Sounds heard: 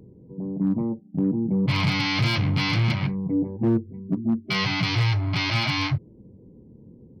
guitar, plucked string instrument, musical instrument, music